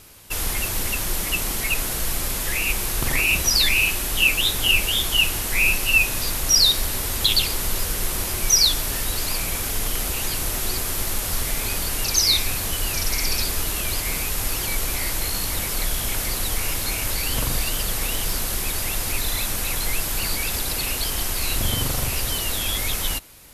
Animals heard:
Eurasian Skylark, Hawaii Amakihi, Red-billed Leiothrix, Warbling White-eye